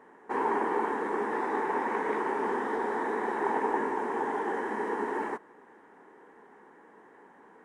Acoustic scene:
street